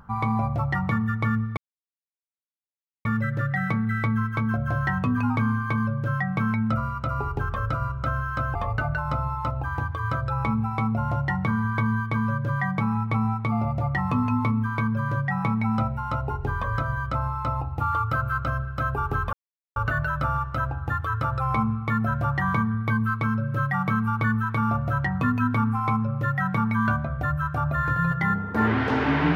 Rừng Xanh Hoang Dã
First version of game loop for game Đôn Hổ level 4. Long loop good for RPG. Create with Garageband and use World Music Jam Pack. 2018.10.19
120-bpm, forest, game-loop, jungle, rpg, tropic